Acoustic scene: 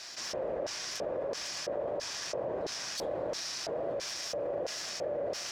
residential area